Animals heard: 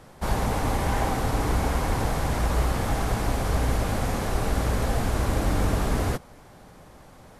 Wood Duck